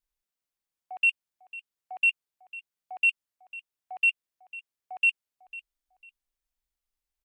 Science fiction alarm for radar or tracking an object. Synthesized with KarmaFX.